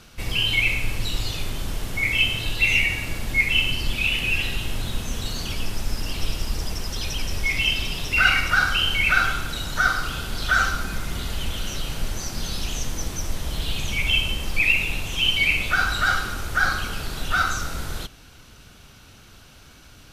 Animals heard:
American Crow, American Robin, Eastern Kingbird, Red-eyed Vireo